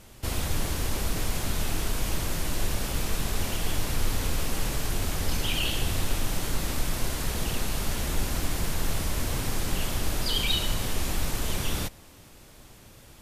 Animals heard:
Black-throated Green Warbler, Red-eyed Vireo